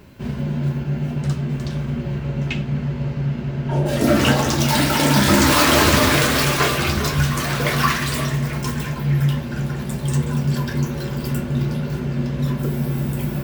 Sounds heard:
running water, toilet flushing